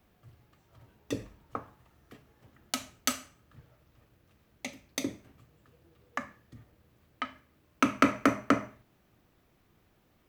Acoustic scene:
kitchen